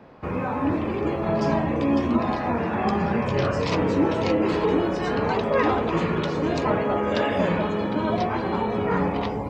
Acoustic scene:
cafe